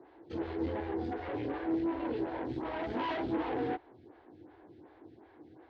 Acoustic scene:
cafe